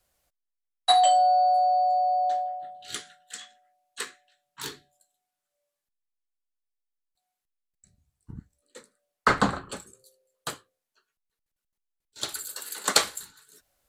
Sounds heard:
bell ringing, door open close, keychain